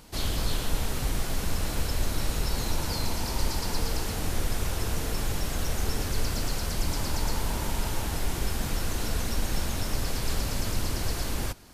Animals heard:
Black-throated Blue Warbler, Nashville Warbler, Ovenbird